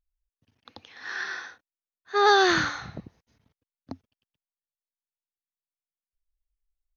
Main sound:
sigh